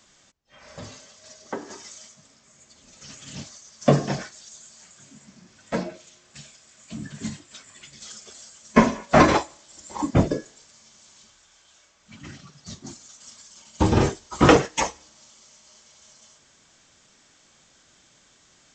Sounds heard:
cutlery dishes, running water